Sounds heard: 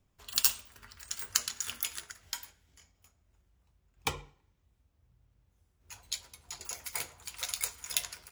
keychain, light switch